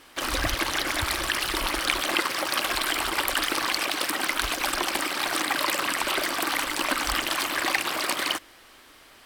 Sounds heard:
stream, water